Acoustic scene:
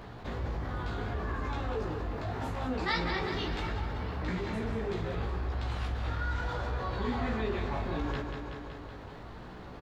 residential area